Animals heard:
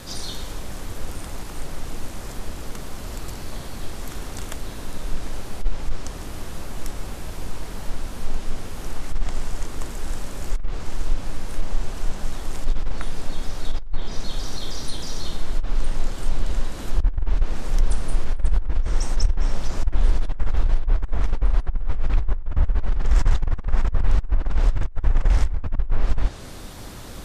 Eastern Chipmunk, Ovenbird